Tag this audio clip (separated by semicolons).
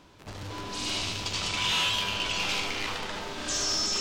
break; core; drums; glitch; idm